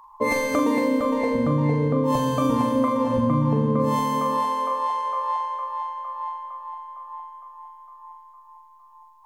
Synth arpegio delay
I´ve made this sequence with a virtual synth with my own parameters.
sequence, synth, phase, arpegio, progression, melody